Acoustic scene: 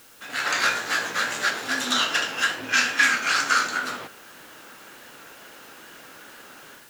restroom